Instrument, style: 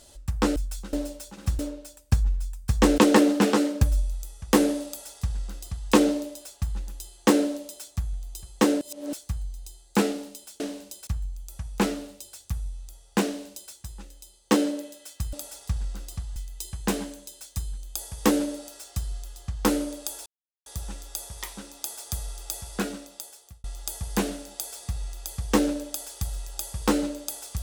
drum kit, rock